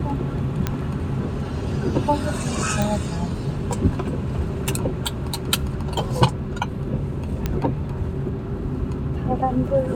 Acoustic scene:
car